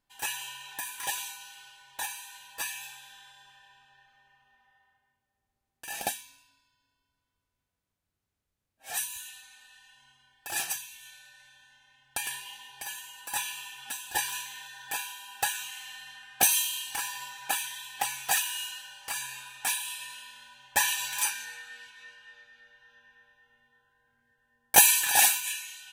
Japan Asian Hand Cymbals Improv
A pair of small hand cymbals, from the instrument collection of my friend in Kashiwa, Japan. Improvising, hopefully good to chop and loop.
Recorded with Zoom H2n in MS-Stereo.
rhythmic, metal, handcymbals, traditional, percussive, ethnic, acoustic, percussion, groovy, Japanese, drum, hand-cymbals, scraping, scrape, rhythms, cymbals, iron, improv, Asian, China, improvised, Chinese, metallic, jam, rhythm, matsuri, drums, Japan, steel, cymbal